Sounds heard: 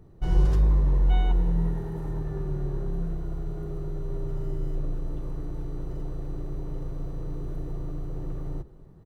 idling, engine starting, motor vehicle (road), vehicle, engine